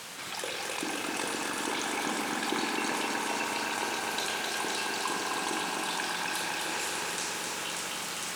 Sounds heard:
dog, domestic animals and pets, animal